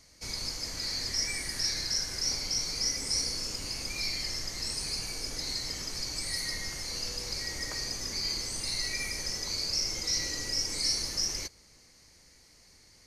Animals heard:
Amazonian Barred-Woodcreeper, Amazonian Pygmy-Owl, Little Tinamou, Spot-winged Antshrike, unidentified bird